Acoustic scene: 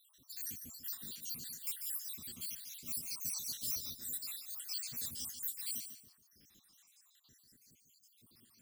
restroom